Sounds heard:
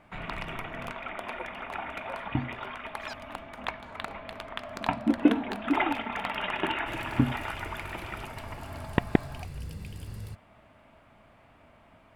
toilet flush, domestic sounds and home sounds